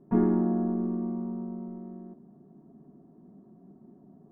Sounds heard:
piano, keyboard (musical), musical instrument, music